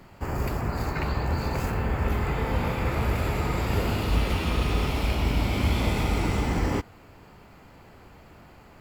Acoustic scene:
street